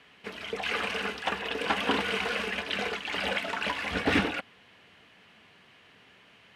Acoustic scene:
kitchen